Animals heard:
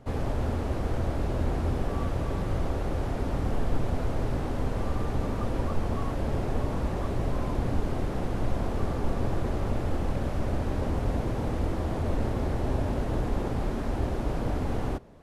Canada Goose